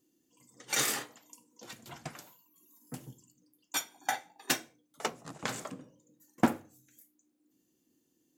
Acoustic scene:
kitchen